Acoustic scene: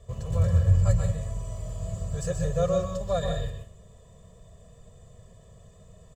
car